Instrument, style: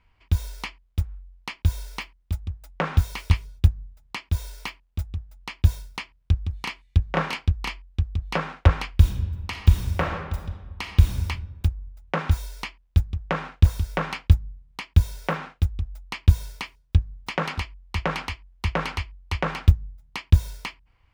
drum kit, afrobeat